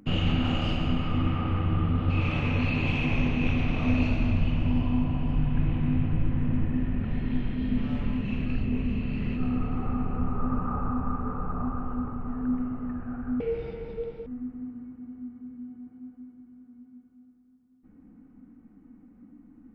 Horror Soundscape 1
Game, Drone, Horror, Dark, Atmosphere, Soundscape, Song, Scary, Creepy, Spooky, Cinematic, Ambient